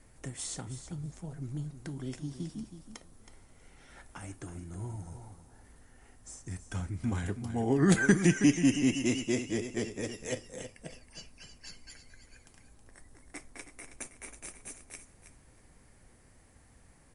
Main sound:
speech